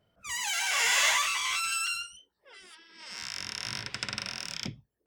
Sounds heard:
squeak, door, domestic sounds and home sounds